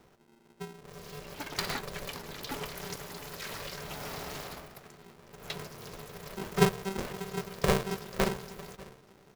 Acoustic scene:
kitchen